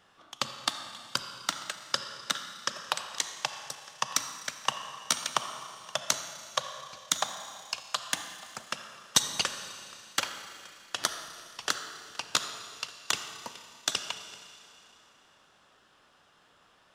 Mining with Pick Axe in a group
The sound has been taken from a man mining a rock. I then reproduced the same sound another couple of times, added effects to it and the result is like a group of people mining.
pickaxe, mine, mining